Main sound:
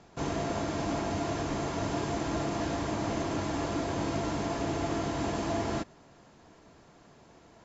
fan